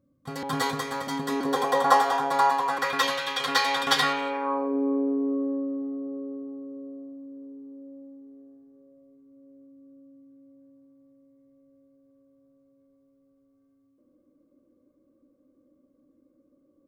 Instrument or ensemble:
dan tranh